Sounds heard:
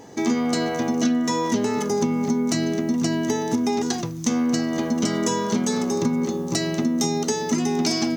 acoustic guitar, guitar, plucked string instrument, musical instrument, music